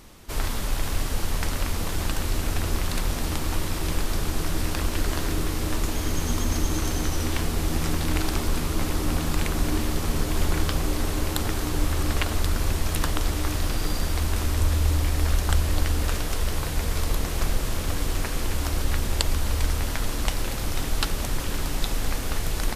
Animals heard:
Black-throated Green Warbler, Downy Woodpecker